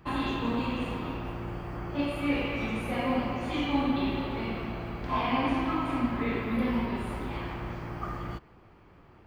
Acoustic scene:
subway station